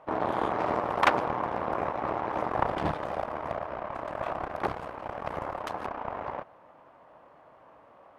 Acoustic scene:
car